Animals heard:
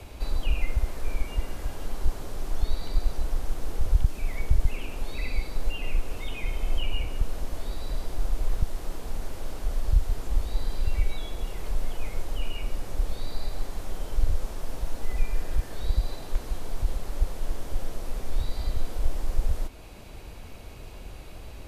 American Robin, Hermit Thrush, Wood Thrush